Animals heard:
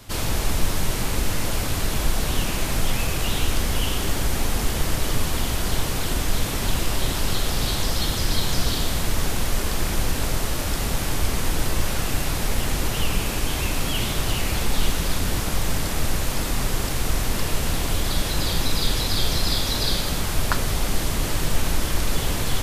Ovenbird, Scarlet Tanager